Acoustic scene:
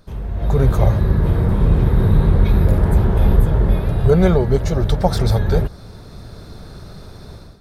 car